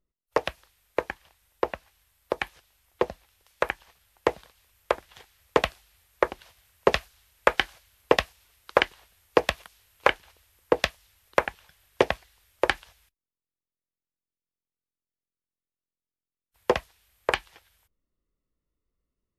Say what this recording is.
footstep girl
A girl walk
girl, people, footstep